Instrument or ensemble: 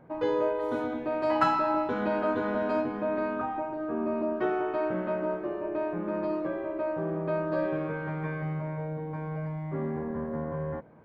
solo piano